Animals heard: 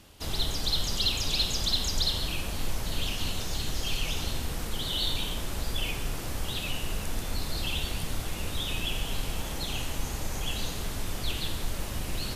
Black-and-white Warbler, Ovenbird, Red-eyed Vireo, White-throated Sparrow